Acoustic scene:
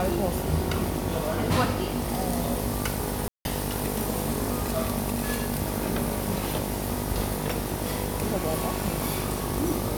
restaurant